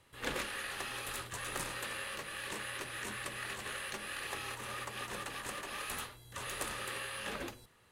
Me playing jingle bells with the cd drive on an old dell xps-400.
Lol actually its me just opening and closing the drive in rapid succession.
cd, computer, robot, motor, closing, drive, opening